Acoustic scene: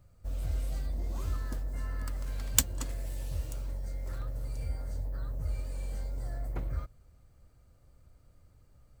car